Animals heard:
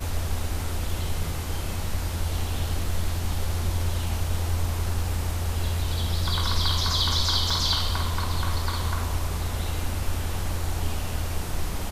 Ovenbird, Red-eyed Vireo, Yellow-bellied Sapsucker